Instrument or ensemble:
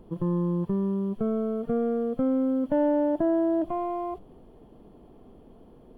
electric guitar